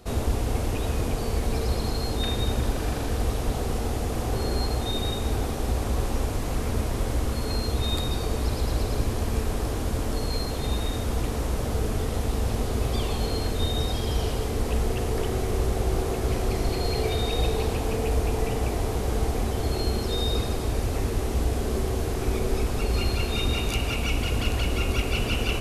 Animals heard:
Black-capped Chickadee, Northern Flicker